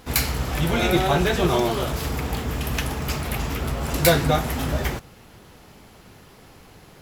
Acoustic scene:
crowded indoor